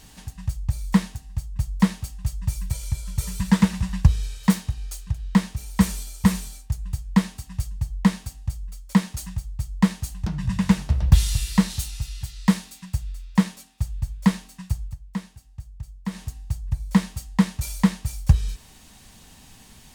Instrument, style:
drum kit, rock